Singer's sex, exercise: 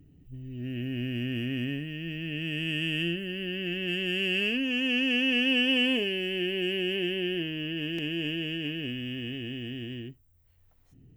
male, arpeggios